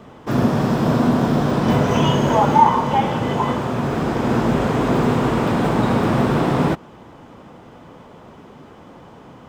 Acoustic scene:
subway station